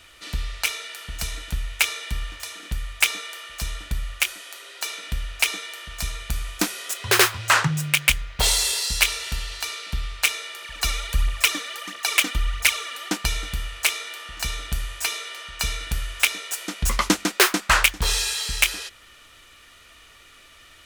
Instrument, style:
drum kit, funk